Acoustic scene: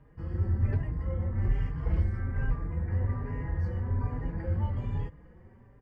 car